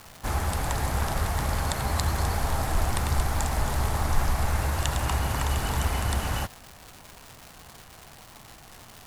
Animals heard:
Northern Flicker, Red-winged Blackbird